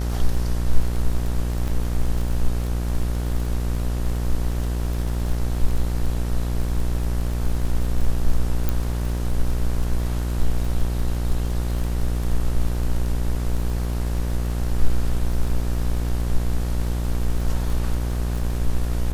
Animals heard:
Ovenbird